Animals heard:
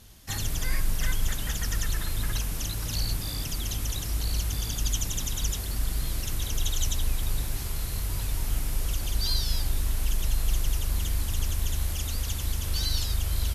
Erckel's Francolin, Eurasian Skylark, Hawaii Amakihi, Warbling White-eye